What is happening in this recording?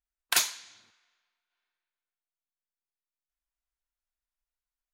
A Bushmaster's bolt being released.